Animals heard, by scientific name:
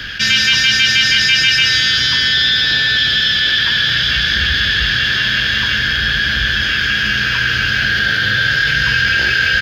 Pomponia yayeyamana